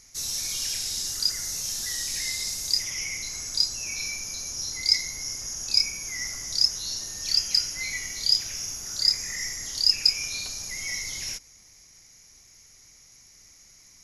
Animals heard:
Black-faced Antthrush, Buff-breasted Wren, Hauxwell's Thrush